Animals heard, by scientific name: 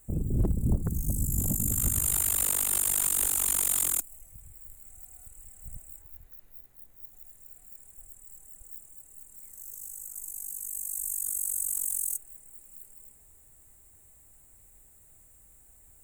Tettigonia cantans